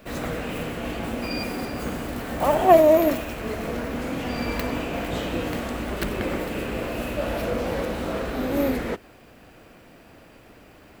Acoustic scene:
subway station